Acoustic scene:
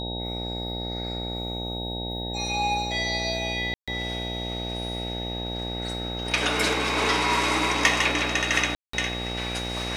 elevator